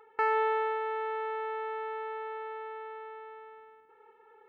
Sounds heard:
keyboard (musical), musical instrument, music